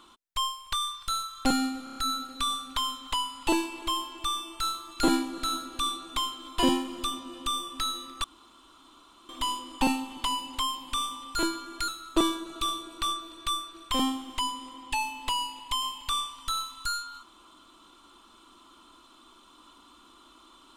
Kawaii Music Box
A cute and creepy music box hiding on the attic.